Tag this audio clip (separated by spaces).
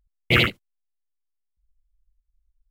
Buzz error machine Negative